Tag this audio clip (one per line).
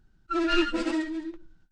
chair
MTC500-M002-s13
pitch
rusted
shifted
squeak
swivel